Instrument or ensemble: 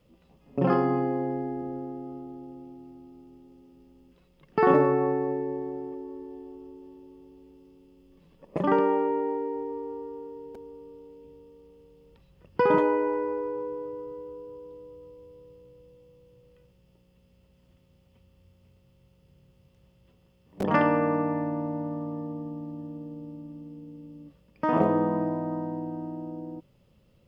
electric guitar